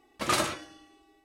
Crash of metal objects
chaotic, clatter, crash, objects